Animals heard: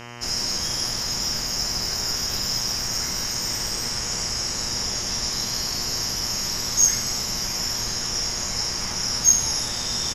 Chestnut-winged Foliage-gleaner, unidentified bird